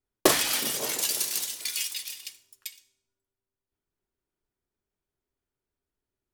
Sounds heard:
shatter, glass